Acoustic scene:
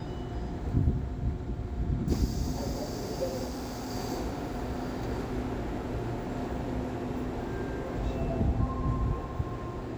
subway